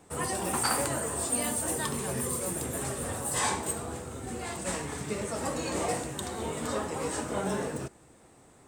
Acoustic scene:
restaurant